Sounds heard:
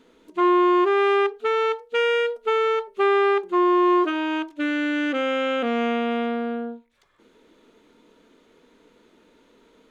wind instrument and woodwind instrument, musical instrument, music